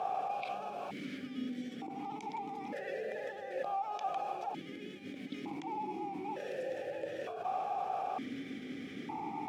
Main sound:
mosquito